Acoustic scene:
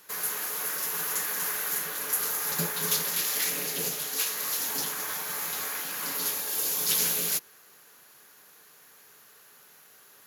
restroom